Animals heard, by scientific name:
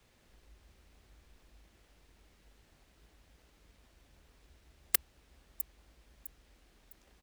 Poecilimon ornatus